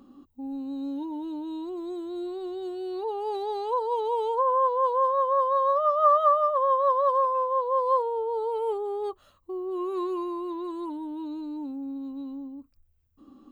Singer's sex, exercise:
female, scales